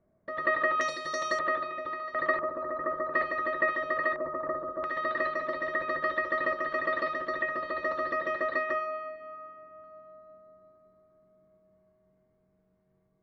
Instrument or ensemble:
dan tranh